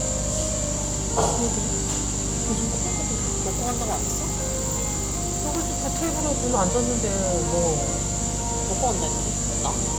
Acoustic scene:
cafe